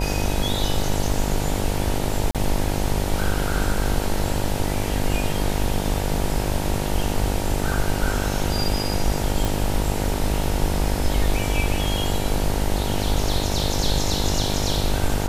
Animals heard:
American Crow, Black-throated Green Warbler, Blackburnian Warbler, Hermit Thrush, Ovenbird, Swainson's Thrush